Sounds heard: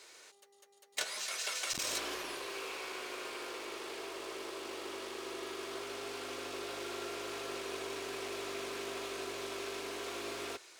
engine starting, engine